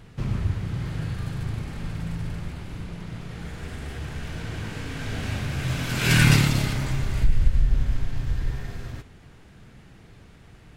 Cars and motorbikes passes
Calm passes of cars and bikes in via Flaminia, Rome.
car, field-recording, motorbikes, traffic